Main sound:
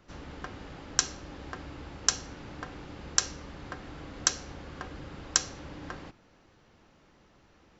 valve